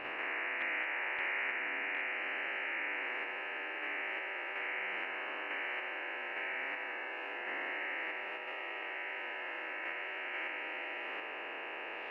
bee-eater.single
Single bee-eater singing. Background of cycadas filtered out /abejaruco solitario, tras filtrar el fondo de chicharras